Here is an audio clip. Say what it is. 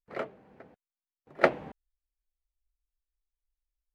RFX Lock and Unlock Doors
The sound of a car locking and unlocking doors.
Mic Production
close, lock